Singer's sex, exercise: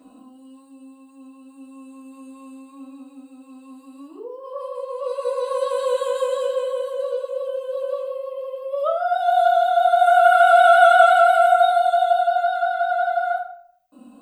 female, long tones